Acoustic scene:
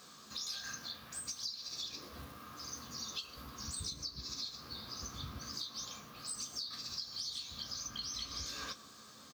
park